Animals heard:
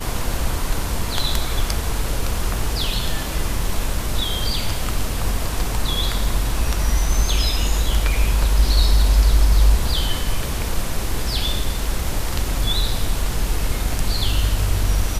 Black-throated Green Warbler, Blue-headed Vireo, Ovenbird